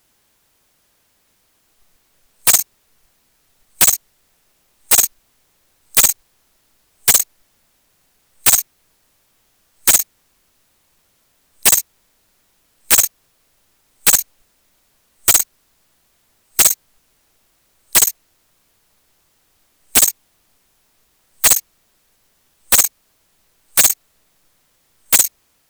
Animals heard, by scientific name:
Pholidoptera transsylvanica